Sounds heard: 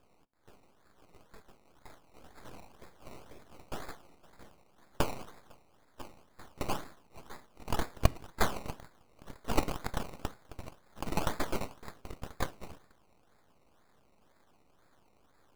door open close, keychain